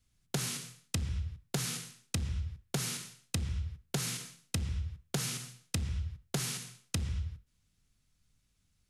Drums kick Snare
Drums, Snare